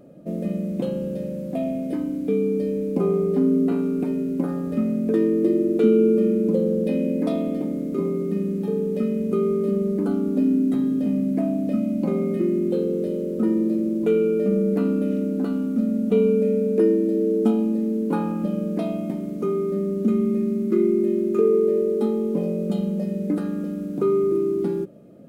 Hapi Drum Conversation - Track 1
Hapi Drum improvisational duet with Debby and Gordon Rosenberg, featuring Hapi Mini C Major and Hapi Origin D Minor. Recorded as is, no editing, 2 Hapi drums, one Zoom NH4 recorder, one session. Recorder set 3 feet away, at front center, recording level 80. Recorded on March 11, 2016, indoors in our studio.
drum, duet, hapi, improvisation, meditative, percussion